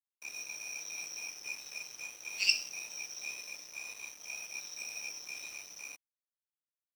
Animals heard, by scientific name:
Dendropsophus minutus